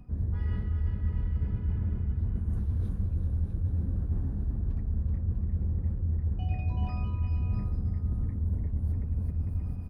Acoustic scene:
car